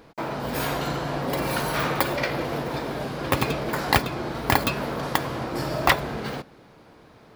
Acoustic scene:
restaurant